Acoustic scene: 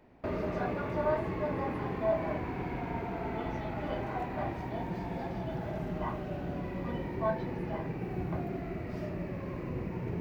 subway